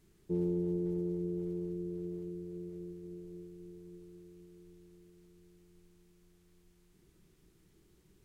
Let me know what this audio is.
F, on a nylon strung guitar. belongs to samplepack "Notes on nylon guitar".